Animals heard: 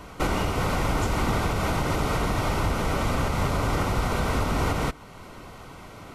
Roadside Hawk